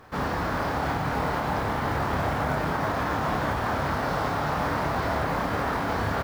BUZZ TRACKTWESTMINSTER GARDENS 1
Ok so most of these tracks in this pack have either been recorded whilst I have been on set so the names are reflective of the time and character location of the film it was originally recorded for.
Recorded with a Sennheiser MKH 416T, SQN 4s Series IVe Mixer and Tascam DR-680 PCM Recorder.